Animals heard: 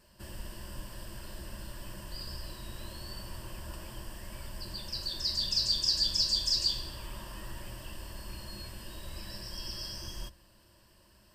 American Crow, Black-throated Blue Warbler, Eastern Wood pewee, Ovenbird, White-throated Sparrow